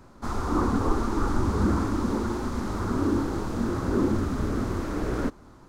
Fighter jet at night 03
File 3 / 10. F-16 Fighting Falcon flying low after midnight near Varde, in Denmark. F-16 pilots are practising dogfight and night flying all night through. This was cut out of a two hour long recording, there's a lot of wind at some points, but one definitely can hear the jets clearly. This lets you hear how it sounds when an F-16 passes by almost exactly over you. There's a good doppler effect and a nice depth to this recording.
Recorded with a TSM PR1 portable digital recorder, with external stereo microphones. Edited in Audacity 1.3.5-beta on ubuntu 8.04.2 linux.
aero, aeroplane, denmark, fighter, fighter-jet, flying, jet, midnight, military, windy